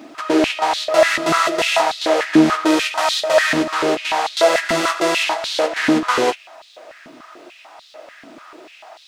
Cosmic Clip
dubstep, bigb, cosmic